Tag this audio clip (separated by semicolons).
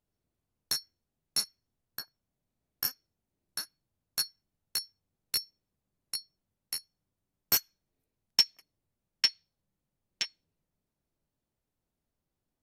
clinking; tink; glass; toast; shot-glass; clink; bottle